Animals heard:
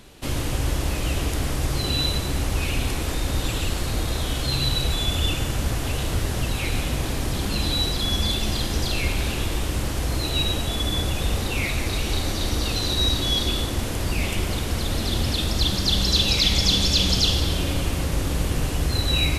Black-capped Chickadee, Ovenbird, Red-eyed Vireo